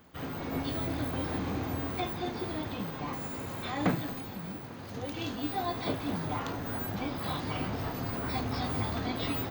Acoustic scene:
bus